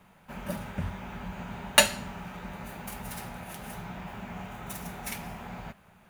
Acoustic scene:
kitchen